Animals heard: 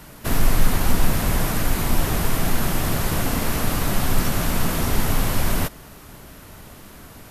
White-crowned Sparrow